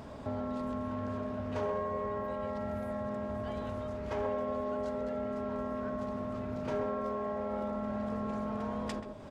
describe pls
Street ambience and Mosteiro de São Bento's bell.
Ambiente de rua com sino do Mosteiro de São Bento, São Paulo, canais 01 e 02.
Recorded with Sennheiser MKH-416 and Tascam DR-680 for "Os Irmãos Mai" project, short-length film directed by Thais Fujinaga.
ambiente, bell, cathedral, church, church-bell, igreja, mosteiro, mosteirodesaobento, rua, saobento, sino